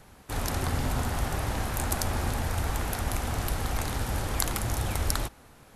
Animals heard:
Northern Cardinal